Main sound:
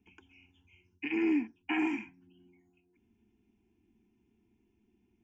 throat clearing